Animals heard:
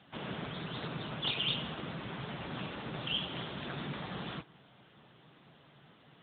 Chestnut-sided Warbler, Ovenbird, Red-eyed Vireo